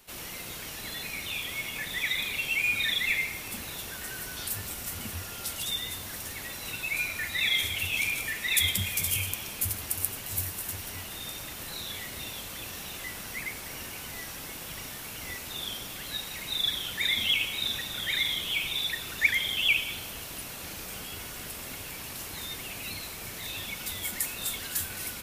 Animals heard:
White-browed Robin-Chat